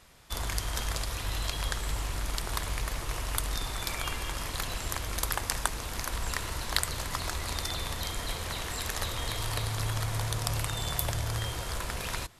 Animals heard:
Black-capped Chickadee, Northern Cardinal, Wood Thrush